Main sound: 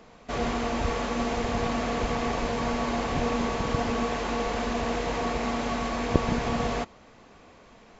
fan